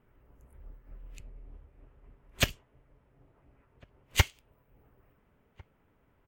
Lighter Flicks
Flicking a lighter.